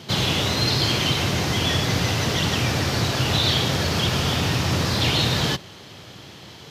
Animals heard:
Blue-headed Vireo, Eastern Wood pewee, Red-eyed Vireo